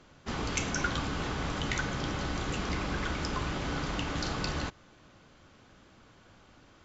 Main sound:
pump